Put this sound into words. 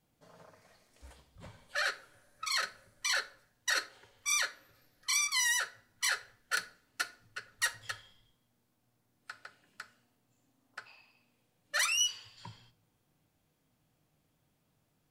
Door Sqeeks 1
This is squeaks from a wooden cabinet door.
Door, Long, Metal, Small, Squeak, Wood